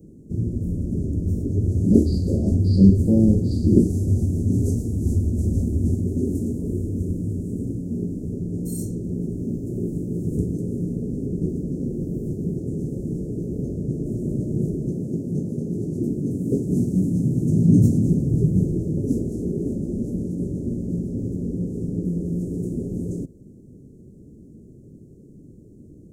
Exterior of the T pulling up, I enter, and then it pulls away with me on it. Recorded using 2 omni's spaced 1 foot apart.
subway, field-recording, boston, mbta, t, stereo, train